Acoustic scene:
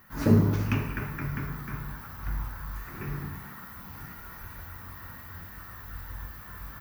elevator